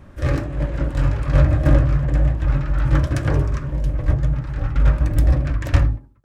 This is one of those Office Water Cooler bottles rolling its got nice low end, I've even forced downsampled it to play at 8000k or something and it sounds like some spaceship ambience or something.